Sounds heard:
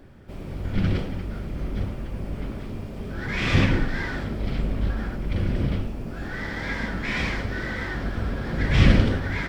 wind